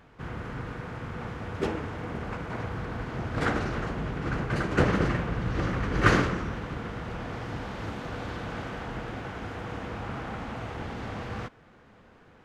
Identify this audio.
VEHMisc garbage truck collecting stuff tk SASSMKH8020
A truck arrives to pick up the garbage/recycling. It empties the bins and then drives away.
Microphones: Sennheiser MKH 8020 in SASS
Recorder: Sound Devices 702t
bang, city, crash, engine, field-recording, garbage, life, loud, metal, noise, street, truck, urban